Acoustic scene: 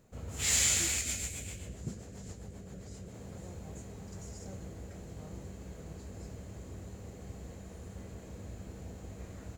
bus